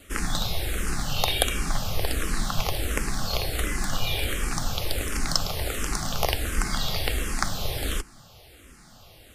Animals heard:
Blue-headed Vireo, Ovenbird, Wood Thrush